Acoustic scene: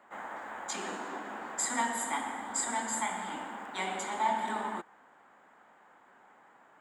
subway station